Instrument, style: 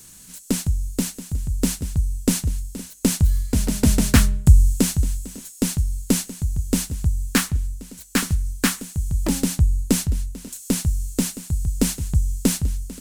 drum kit, afrobeat